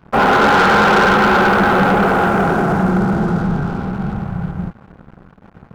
Eerie Moment
Ambient eerie cinematic short sound effect for video editing, game, film, trailer, and commercial business use.
airy, ambient, atmospheric, bumper, cinematic, creepy, dark, deep, eerie, evil, fear, halloween, haunted, horror, intro, low, outro, riser, scary, sinister, sound, spooky, sting, suspense, synth